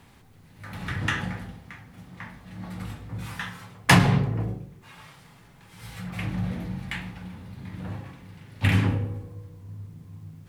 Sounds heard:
sliding door, door, domestic sounds and home sounds